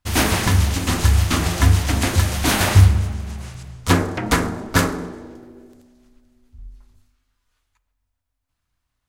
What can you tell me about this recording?
A short take of live percussions which i recorded in Logic pro for my own music production,I just thought i share it with you people. I,ll be sending more if i get feedback from you guys out there. Oh, the tempo is 105bpm
rhythm, BassDarbuka, etc, Deffs, Bendir, percussion, shaker